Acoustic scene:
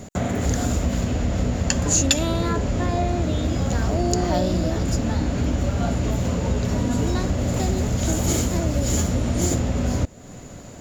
restaurant